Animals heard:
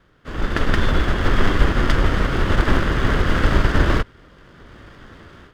Song Sparrow